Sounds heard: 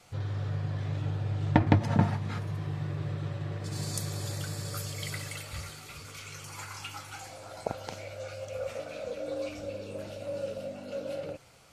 microwave, running water